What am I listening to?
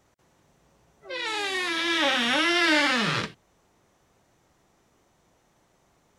Door creak 004
a door creaking while closing.
creak, creepy, door, horror, sound-effects, sound-fx, spooky